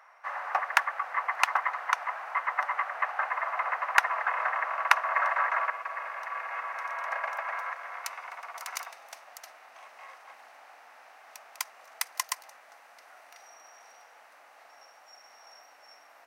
Sound of a large, long, mooring rope fastened to a large cleat, holding a ferry boat at a dock on San Francisco Bay.
Recorded with a Sony MZ-RH1 Mini disc and unmodified Panasonic WM-61 electret condenser microphone capsules.